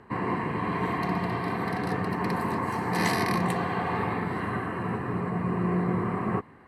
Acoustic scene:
street